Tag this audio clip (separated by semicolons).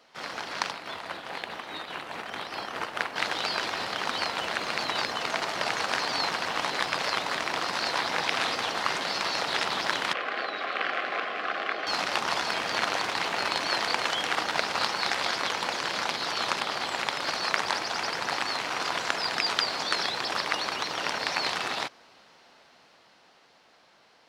rain; field-recording; tent